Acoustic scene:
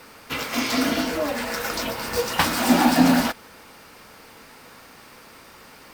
restroom